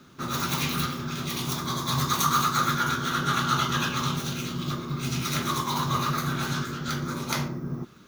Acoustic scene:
restroom